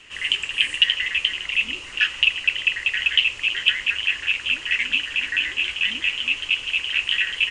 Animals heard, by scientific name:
Boana bischoffi, Leptodactylus latrans, Sphaenorhynchus surdus